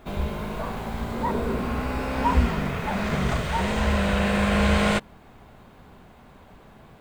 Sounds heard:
motorcycle, motor vehicle (road), vehicle